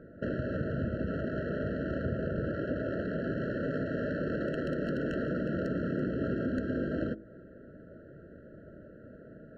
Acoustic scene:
street